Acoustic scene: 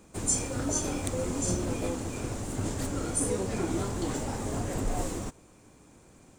crowded indoor